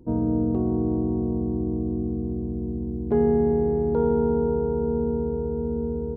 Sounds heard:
piano, keyboard (musical), musical instrument, music